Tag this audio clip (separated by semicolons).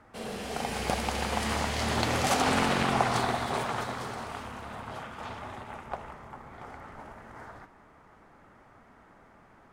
arrive; gravel; leave; van